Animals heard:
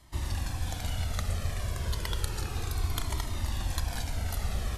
Black-capped Chickadee, Red-eyed Vireo